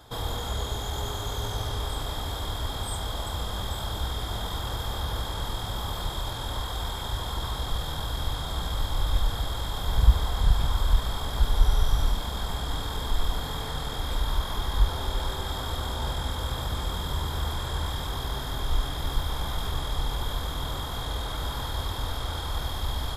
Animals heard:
Cedar Waxwing, Downy Woodpecker